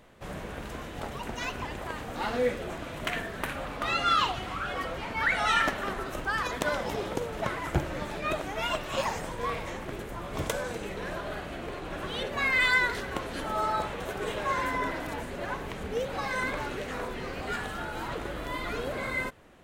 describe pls
20061222.christmas.ambiance.04
street ambiance during Christmas in Seville, Spain. Voices of people passing, happy kids play around
street, christmas, ambiance, winter, spain, binaural, city, field-recording, children